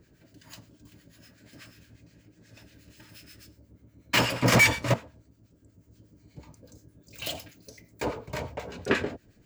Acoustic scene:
kitchen